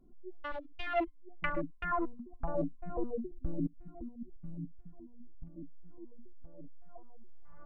SpaceDub 006 HF hearted
More cool dub/ambient-dub SFX synthesized in Audacity.